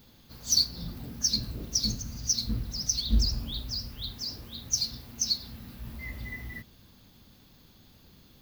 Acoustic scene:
park